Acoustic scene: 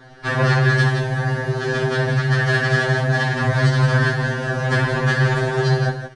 elevator